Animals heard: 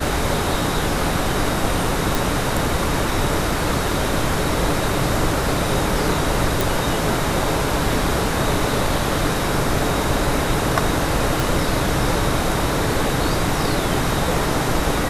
Rufous-collared Sparrow